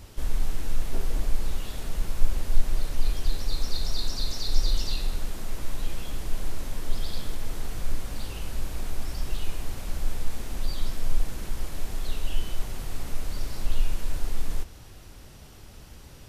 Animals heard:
Ovenbird, Red-eyed Vireo